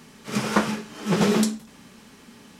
chaise glisse12
dragging a wood chair on a tiled kitchen floor
furniture, floor, squeaky, dragging, tiled, chair